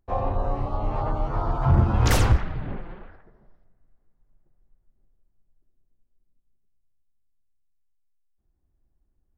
A laser shot I made for a project I'm working on with some charging at the beginning
Laser, Sci-Fi, alien, energy, pulse, shoot, shot, space